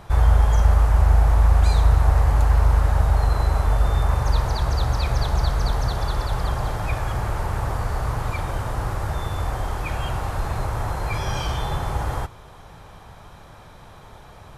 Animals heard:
Black-capped Chickadee, Blue Jay, Gray Catbird, Swamp Sparrow